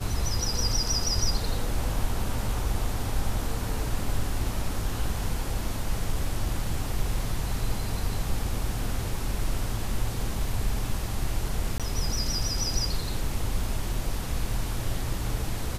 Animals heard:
Mourning Dove, Yellow-rumped Warbler